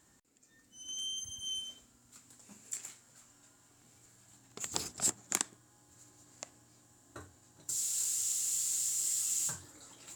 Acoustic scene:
restroom